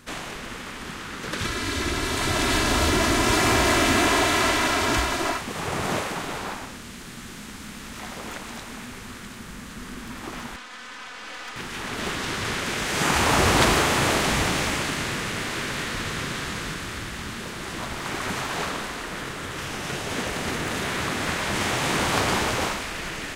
Mau U Mae Beach Waves
Stereo ambient field recording of the sandy shore break at Mau `u `Mae Beach on the Big Island of Hawaii, made using an SASS
Beach, Field-Recording, Ocean, Sand, Sandy, SASS, Sea, Stereo, Tropical, Water, Waves